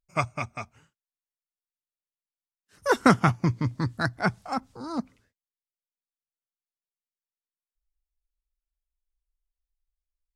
My stab at a maniacal bad guy laugh.
Rode NTG-3 inside of a fort made of bass traps.